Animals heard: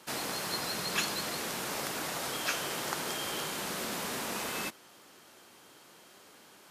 Blue Jay, Red Squirrel, Yellow-rumped Warbler